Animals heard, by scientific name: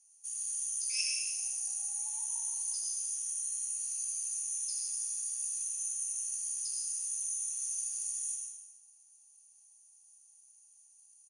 Dendropsophus minutus, Dendropsophus nanus